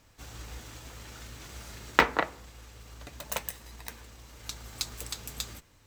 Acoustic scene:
kitchen